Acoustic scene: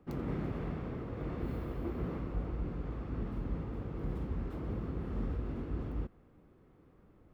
subway